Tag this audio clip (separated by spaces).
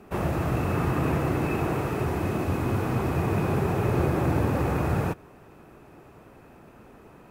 flight aircraft airplane aeroplane passby boeing jet aviation flying plane